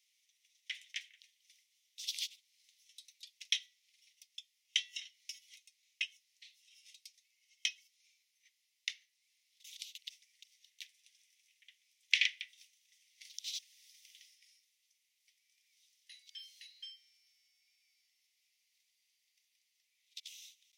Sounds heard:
bell ringing, wardrobe drawer open close